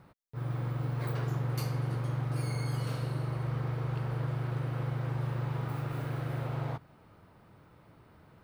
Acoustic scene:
elevator